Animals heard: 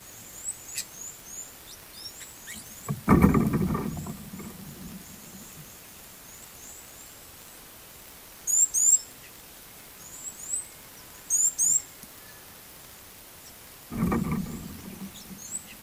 Red-cheeked Cordonbleu